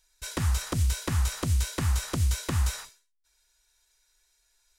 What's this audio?
Rhythm 2 170BPM
With Kick Drum. Hardcore 4 x 4 rhythm for use in most bouncy hardcore dance music styles such as UK Hardcore and Happy Hardcore
rhythm, 170bpm, hardcore, rave